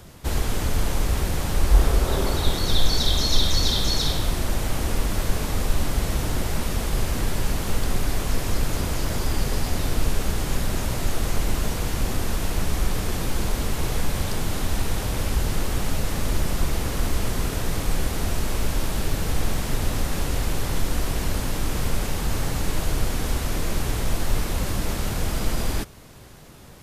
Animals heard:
Black-throated Green Warbler, Nashville Warbler, Ovenbird